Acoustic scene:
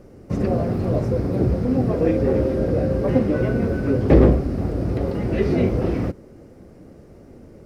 subway